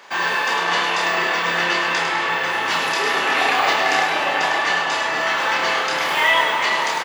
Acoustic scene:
cafe